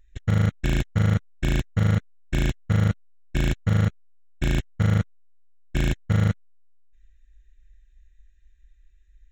8 bit heart beat
Heart beat for game